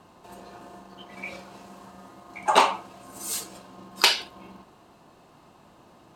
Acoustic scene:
restroom